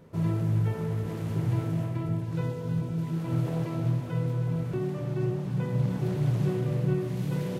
This track was created by Tiz Media as an experiment in creating music that may be used by our students for meditation.
earth, meditation, peaceful